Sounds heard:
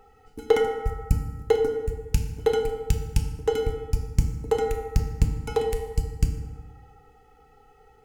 dishes and pots and pans, domestic sounds and home sounds